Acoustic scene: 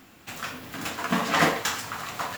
restroom